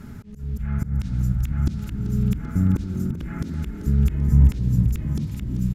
Crub Dub (All)
Roots Rasta Raggae 137.00 bpm
Raggae, Roots, 13700, Rasta